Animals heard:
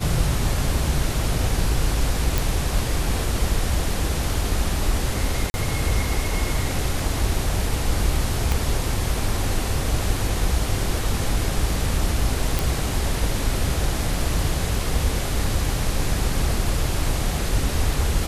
Pileated Woodpecker